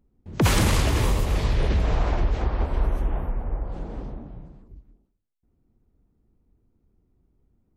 Sci-Fi explosion for different effects.
The Effect is created in Adobe Audition 2019 CC.
The source sound was a bomb explosion, which can be found in free access on the Internet without any rights.
Added effects distortion and Sci-Fi style.